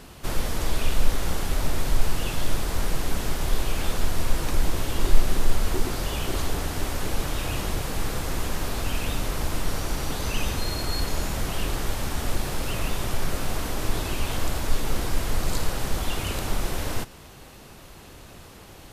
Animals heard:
Black-throated Green Warbler, Red-eyed Vireo